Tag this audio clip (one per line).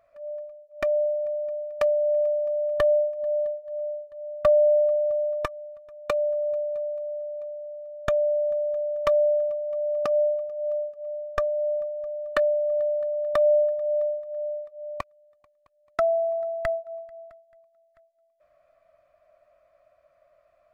beat
kapling
minimal